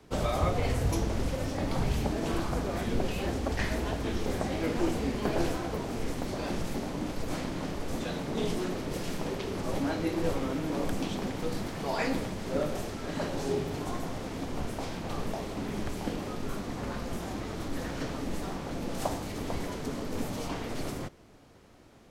Karlsplatz 4b Passage
Recording from "Karlsplatz" in vienna.
field-recording, karlsplatz, people, underground, vienna